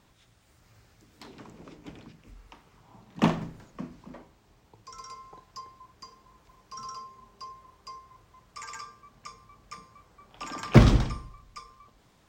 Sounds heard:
phone ringing, window open close